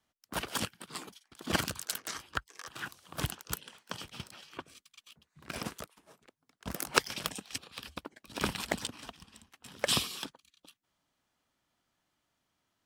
Cigarette box handling-shaking-dropping
Cigarette box handling, shaking (with 3 cigarettes in it), dropping, opening, pulling cigarette out, etc.